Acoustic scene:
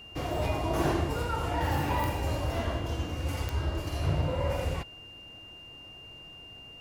restaurant